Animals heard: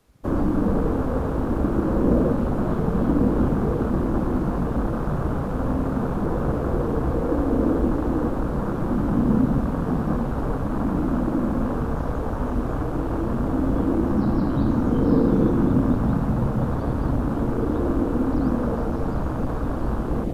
Dusky Flycatcher, Fox Sparrow